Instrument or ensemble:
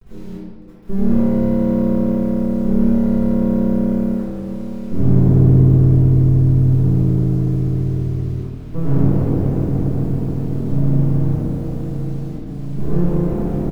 electric guitar